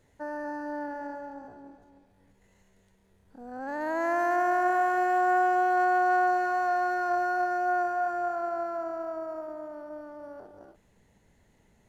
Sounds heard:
human voice